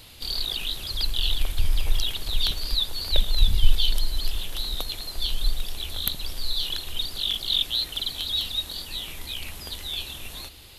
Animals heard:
Eurasian Skylark